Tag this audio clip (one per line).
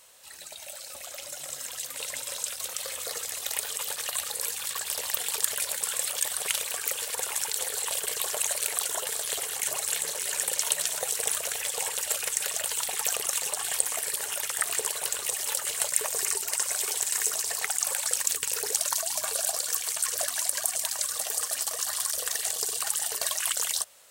stream
reverberation
trickle
relaxing
water
liquid
creek